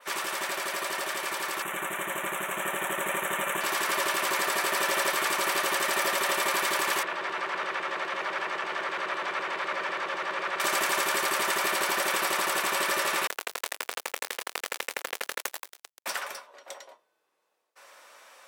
Go kart start
The 6.5HP drift 2 go-kart starts on the second pull
Go, kart, start